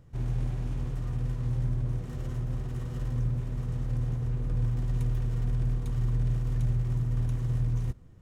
laundromat washers washing machines close wash4
laundromat, washers, close, wash, machines, washing